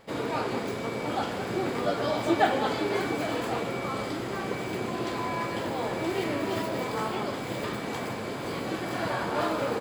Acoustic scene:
crowded indoor